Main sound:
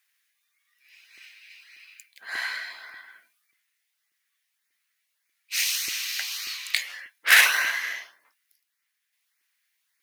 sigh